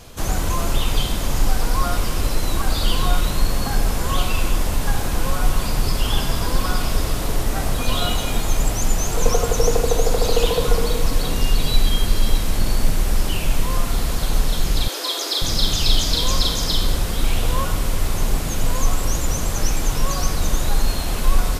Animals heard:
Black-and-white Warbler, Canada Geese, Eastern Wood pewee, Hermit Thrush, Ovenbird, Pileated Woodpecker, Pine Warbler, Red-eyed Vireo